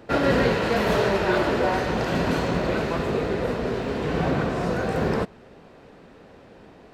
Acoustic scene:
crowded indoor